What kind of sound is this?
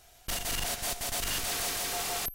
These are TR 505 one shots on a Bent 505, some are 1 bar Patterns and so forth! good for a Battery Kit.
505, a, beatz, bent, circuit, distorted, drums, glitch, hammertone, higher, hits, oneshot, than